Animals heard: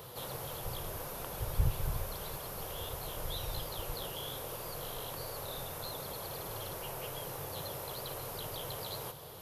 Eurasian Skylark